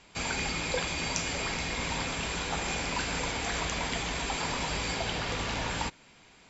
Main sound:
pump